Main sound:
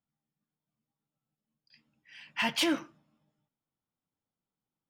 sneeze